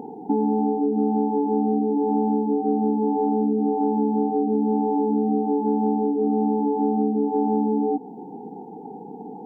Imperfect Loops 11 (pythagorean tuning)
Cool Loop made with our BeeOne software.
For Attributon use: "made with HSE BeeOne"
Request more specific loops (PM or e-mail)
ambient, electronic, experimental, loop, pythagorean, sweet